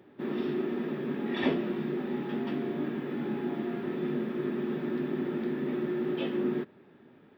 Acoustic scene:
subway